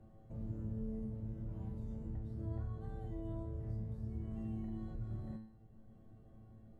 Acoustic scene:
car